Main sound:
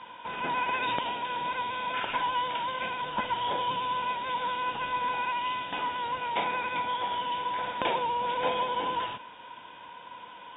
mosquito